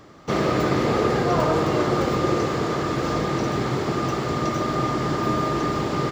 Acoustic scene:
subway